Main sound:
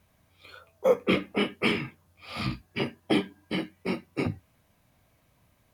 throat clearing